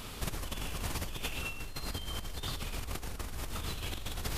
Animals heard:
Hermit Thrush, Ovenbird, Red-eyed Vireo